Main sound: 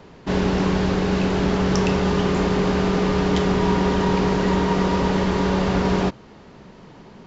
pump